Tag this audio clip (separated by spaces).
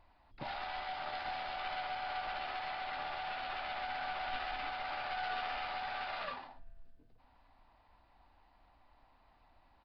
winch electric actuator